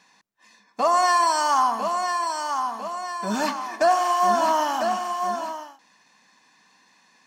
Elf Male Warcry
An elven warcry.
Elven, yelling, battle, warcry, shouting, battlecry, male, war, cry, Elf, echo